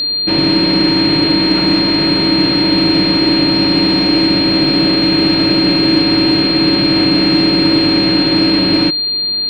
Everybody has left, the elevators have come to a stand still but ventilators, compressors and other electrical equipment is still humming before switching to stand-by mode. Recorded with a Nagra Ares-PII+ with the Nagra NP-MICES XY stereo mic. Applied some low end roll off EQ, denoising and limiting.